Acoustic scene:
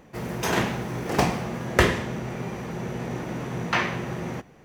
cafe